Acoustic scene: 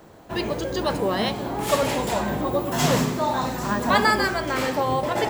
cafe